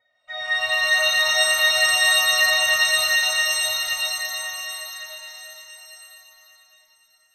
Pad 4th+7th
These sounds are samples taken from our 'Music Based on Final Fantasy' album which will be released on 25th April 2017.
Music-Based-on-Final-Fantasy, Pad, Sample, Synth